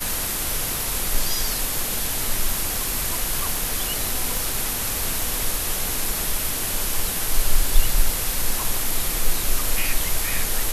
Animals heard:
Chinese Hwamei, Hawaii Amakihi